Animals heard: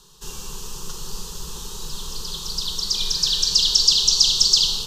Eastern Wood pewee, Ovenbird, Red-eyed Vireo, Wood Thrush